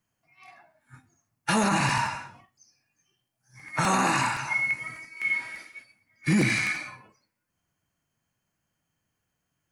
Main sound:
sigh